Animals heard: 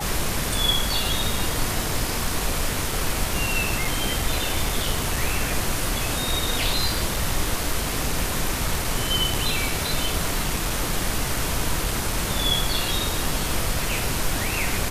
Hermit Thrush